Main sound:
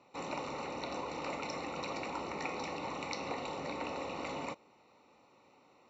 pump